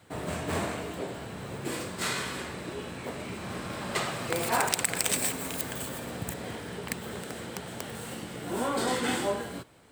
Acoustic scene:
restaurant